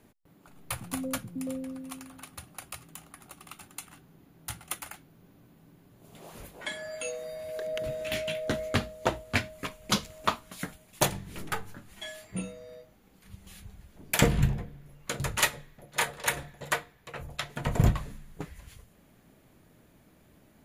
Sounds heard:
bell ringing, door open close, footsteps, keyboard typing